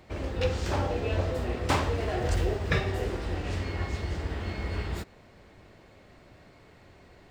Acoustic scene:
restaurant